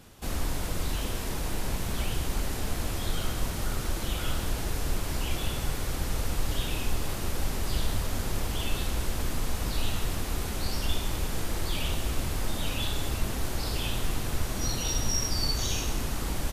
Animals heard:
American Crow, Black-throated Green Warbler, Red-eyed Vireo